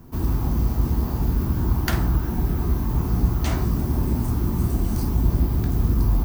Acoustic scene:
residential area